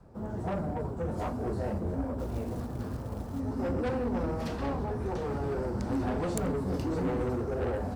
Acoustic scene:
crowded indoor